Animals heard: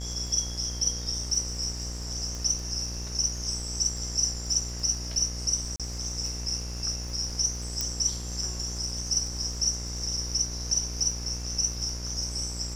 Amazonian Grosbeak